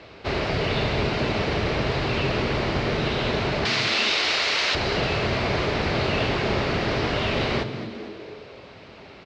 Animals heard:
Red-eyed Vireo